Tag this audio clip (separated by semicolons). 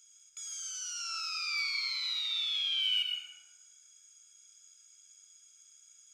gameboy; nintendo; sega